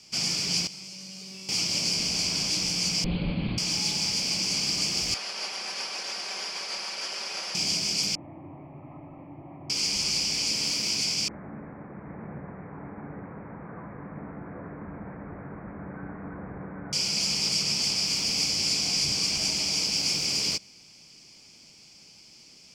120803 Brela AT Hill 1 F 4824
A hillside above the Croatian coastal town of Brela, in the afternoon, featuring crickets, some quiet background traffic, and nothing much more.
These recordings were done during my recent vacation in Brela, Croatia, with a Zoom H2 set at 90° diffusion.
They are also available as surround recordings (4ch) with the rear channels set to 120° diffusion. Just send me a message if you want them, they're just as free as the stereo ones.
atmo, crickets, Croatia, field-recording, Hrvatska, mediterranian, nature